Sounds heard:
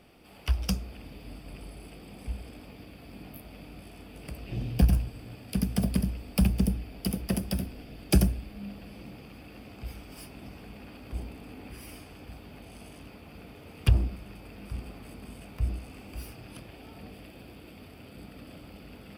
keyboard typing